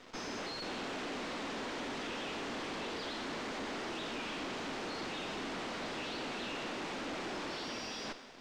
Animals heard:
Black-throated Green Warbler, Red-eyed Vireo